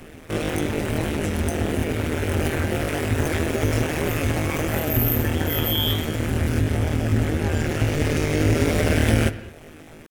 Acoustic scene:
residential area